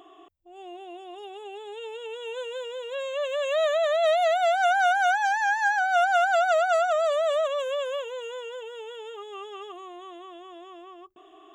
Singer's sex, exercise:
female, scales